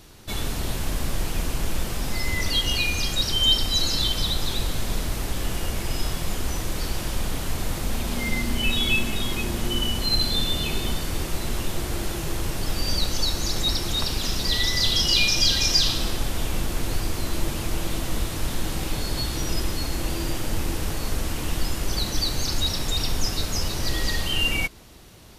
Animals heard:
Eastern Wood pewee, Hermit Thrush, Indigo Bunting, Ovenbird